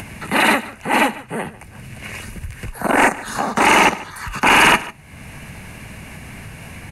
Small Dog Growling
This is the sound of a 10 year-old small, male Poodle/Chihuahua mix playfully growling.
animal, playing, pet